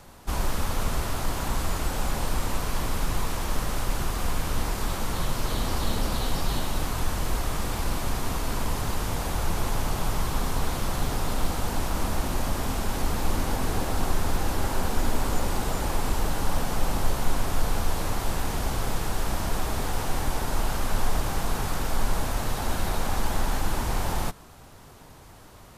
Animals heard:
Blackburnian Warbler, Ovenbird